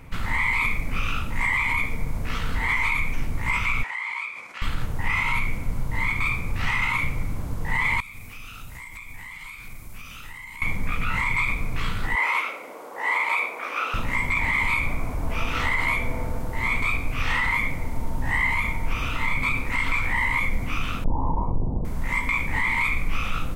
frogs, a few, minimal traffic noise
This is a recording of a handful of frogs. It was recorded on a TASCAM DR-05 field recorder. There is a little bit of traffic noise in sections.